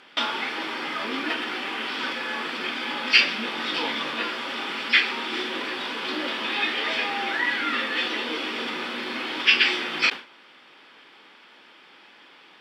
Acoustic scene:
park